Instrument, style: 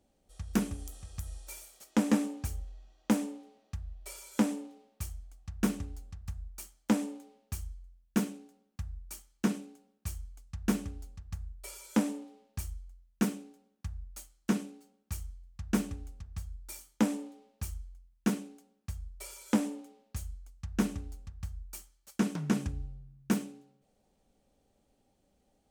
drum kit, funk